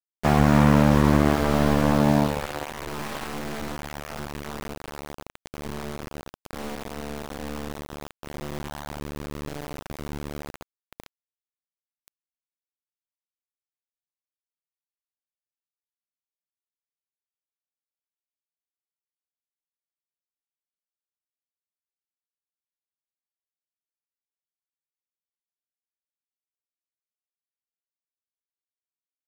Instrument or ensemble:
grand piano